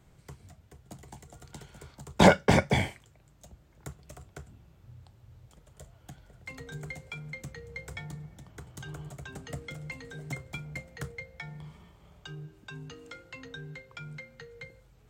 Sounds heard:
keyboard typing, phone ringing